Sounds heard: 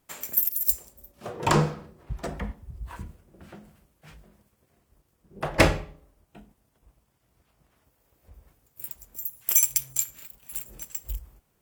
door open close, footsteps, keychain